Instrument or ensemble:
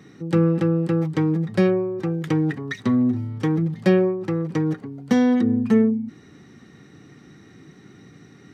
acoustic guitar